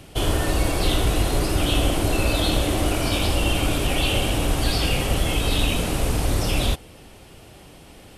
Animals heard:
Red-eyed Vireo, Wood Thrush